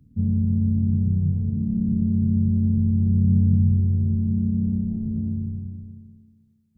something of a electro chord hit